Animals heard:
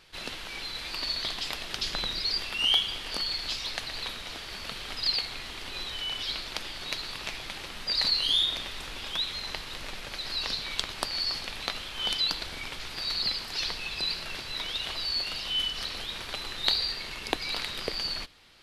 Apapane, Hawaii Akepa, Hawaii Amakihi, Iiwi